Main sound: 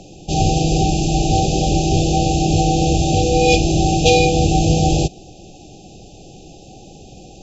slide rail